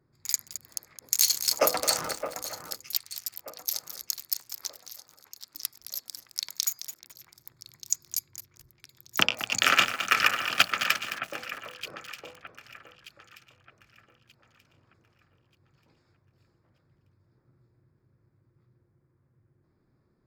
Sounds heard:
footsteps, keychain